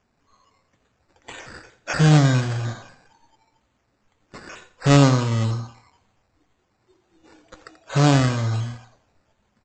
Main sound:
sigh